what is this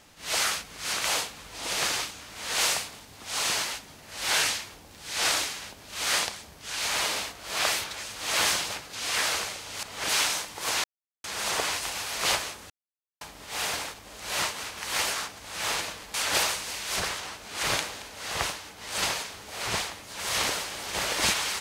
Cloth Rustle 2
Foley, Movement, Rustle